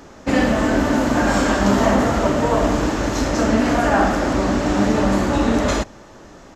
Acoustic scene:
subway station